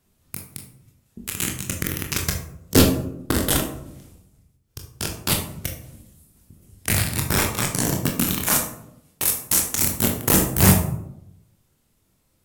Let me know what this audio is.
Ripping a fabric bedsheet close to the mic.